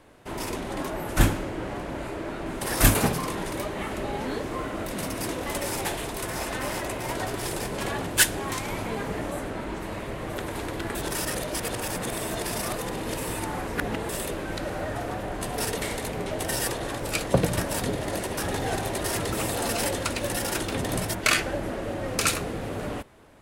Edmonton store circa July 2002
Recorded in July 2002 when I was on a trip to Edmonton, Alberta, Canada. We start near the entrance of the store where the checkout is, walk around then we finish after we again pass the checkout. You actually hear the sound of me buying something, may have been a pack of Pokémon cards or something like that. You do hear some people speaking I believe Ukrainian there, as Edmonton does have a fair-sized Ukrainian population.
I cannot remember which exact store this is in Edmonton, but it was not a Walmart or Zellers.
I dedicate this to my friend Peter who was actually born in Edmonton, and it was his parents we stayed with during our trip. R.I.P. Pete.
Note: I did edit the sound from the original tape recording as near the end a few of us including myself, my Aunt Harriet, Peter and a living friend of mine are talking for about 30 or so seconds, but I did my best to seamlessly edit so that the jump won't be obvious.
2000s, 90s, alberta, canada, cash, cash-register, checkout, department-store, edmonton, electronic, printer, printing, retail, retro, shop, shopping, store, supermarket